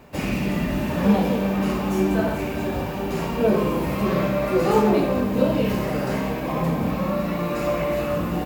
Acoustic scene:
crowded indoor